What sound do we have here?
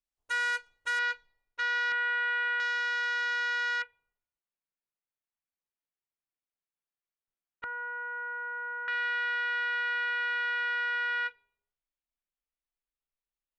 school bus truck horn honk 50m away
bus, honk, horn, school, truck